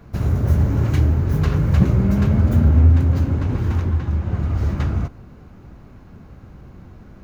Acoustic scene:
bus